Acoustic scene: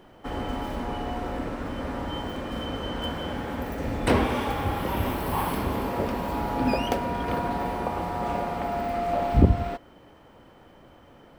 subway station